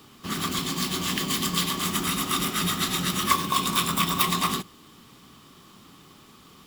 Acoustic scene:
restroom